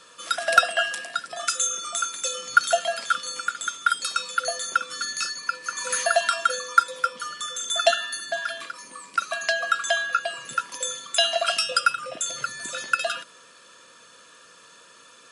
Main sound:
sheep or goat bleat